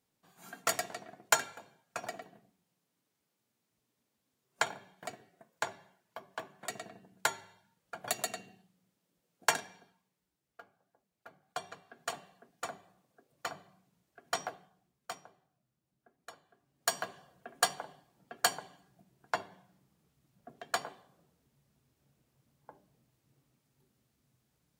Metal pot, put down on stove top
putting a metal pot down on a stove top
metal, top, stove, kitchen, put, pan, cooking